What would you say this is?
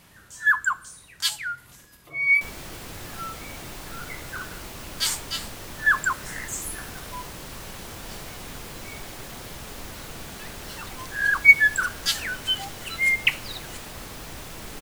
New Zealand native Bellbird (Korimako). Recorded on Kapiti Island, a bird sanctuary on the West Coast of the North Island, NZ. Recording was made at some feeder stations set up for the native Stitchbird (Hihi) but it seems that the Bellbird was the predominant species on the day. This is in a light forest setting with a large number of birds moving around calling.
NZ, H2N, New-Zealand, Birdcall, Kapiti-Island, Field-recording